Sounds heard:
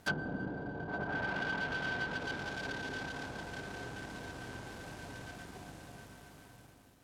piano, keyboard (musical), musical instrument, music